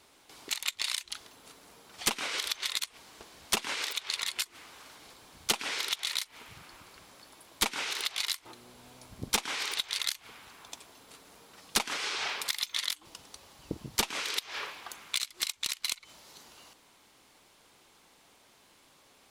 Seven rounds from a lever-action Marlin 1984C (cowboy rifle) in .357 Magnum. In most cases, the reports come rapidly on one another - this was necessary in order to eliminate background noise pollution. In one or two cases, there is a nice "decay" as the shot echoes into the distance.
1984c, 357, action, bang, carbine, cowboy, gunshot, lever, mag, magnum, marlin, report, rifle, seven, shots